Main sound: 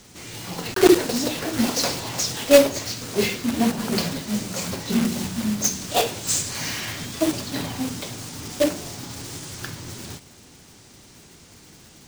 laughter